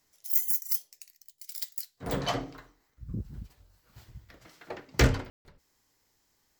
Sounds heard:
door open close, footsteps, keychain